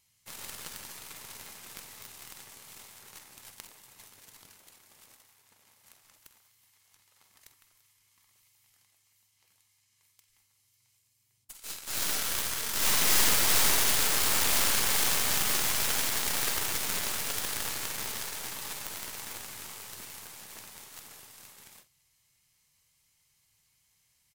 steam long
Recording of water poured on stove. Sustained steam. Recorded mono with a Neumann KM84.
stove, white-noise, sauna, noise, Steam